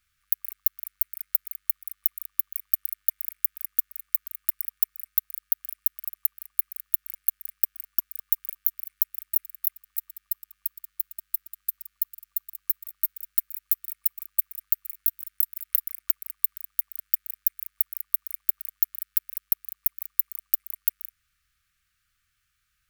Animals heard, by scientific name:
Barbitistes kaltenbachi